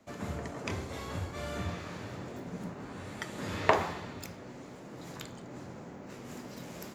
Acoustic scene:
restaurant